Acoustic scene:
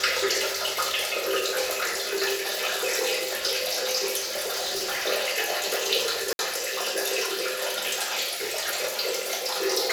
restroom